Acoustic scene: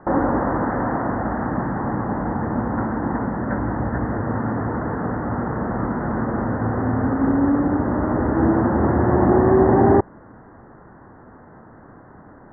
street